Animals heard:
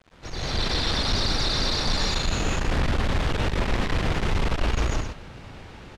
Ovenbird